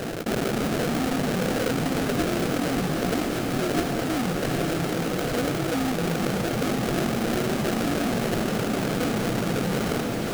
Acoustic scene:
bus